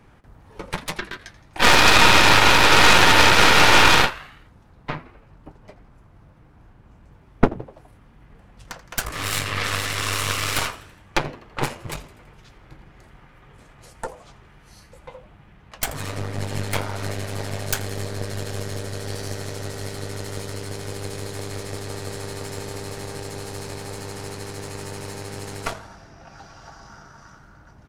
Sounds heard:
coffee machine